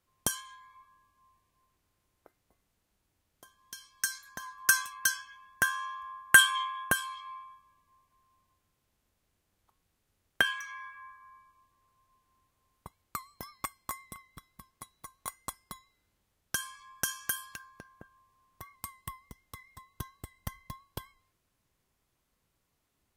Stainless Steel Bottle with Water Percussion Improv
I'm percussively hitting and swinging my "klean kanteen" stainless steel waterbottle, filled with a little bit of water.
"27 oz 800ml 18/8 stainless"
Wikipedia on 18/8 stainless:
"SAE 304 stainless steel, also known as A2 stainless steel (not the same as A2 tool steel) or 18/8 stainless steel, European norm 1.4301, is the most common stainless steel. The steel contains both chromium (usually 18%) and nickel (usually 8%) metals as the main non-iron constituents.[1] It is an austenite steel. It is not very electrically or thermally conductive and is non-magnetic. It has a higher corrosion resistance than regular steel and is widely used because of the ease in which it is formed into various shapes. It contains 17.5–20% chromium, 8–11% nickel, and less than 0.08% carbon, 2% manganese, 1% silicon, 0.045% phosphorus, and 0.03% sulfur.[2]"